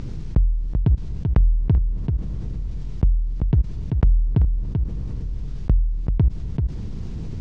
the cube bombo
They have been created with diverse software on Windows and Linux (drumboxes, synths and samplers) and processed with some FX.
bass, bassdrum, fx, loops, pack, percussion, remix, sample-pack, synths, the-cube